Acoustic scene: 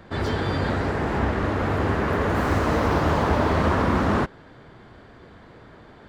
street